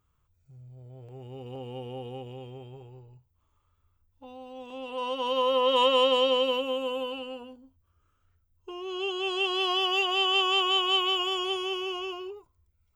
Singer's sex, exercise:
male, long tones